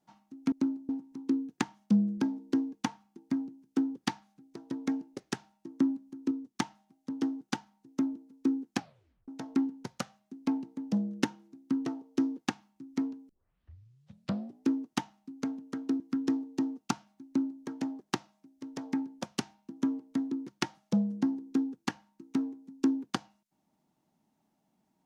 Congas simple groove 2 - What's going on
Some bars of conga beats inspired by the What's going on beat (Marvin Gaye), stereo separated conga and quinto, close miked. A few rolls also.